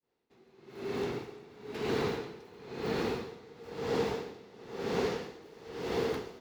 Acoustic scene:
subway station